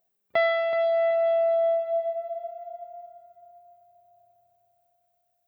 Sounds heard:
guitar, plucked string instrument, musical instrument, music